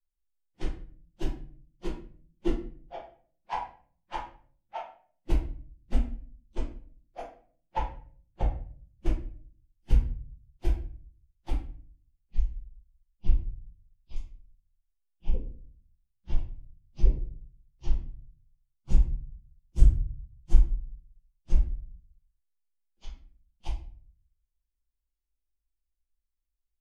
swooshes and swishes
me swinging various objects in front of my microphone to get loud swooshes. recorded at my desk, slightly edited to remove background noise
foley, swish, swoosh, swooshes, weapon, woosh